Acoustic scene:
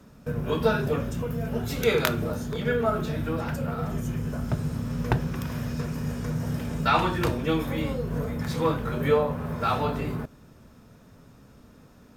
restaurant